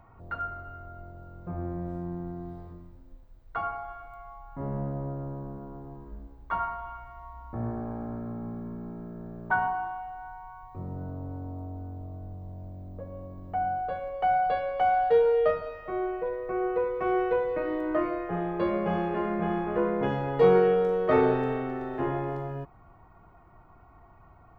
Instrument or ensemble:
solo piano